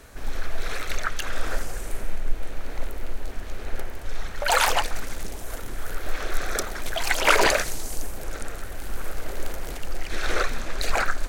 Meer Sand sanft Bläschen Sard.TB
recorded with a 2 x Micrtech Gefell M296 omnis in AB on a DAT. This is a 10 jear old recording;-)
Very gentle waves on the sand of the beach. you ca hear the bubbles of the salty foam bursting.
beach, water